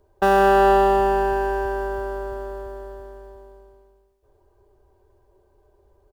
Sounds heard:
acoustic guitar, guitar, plucked string instrument, musical instrument, music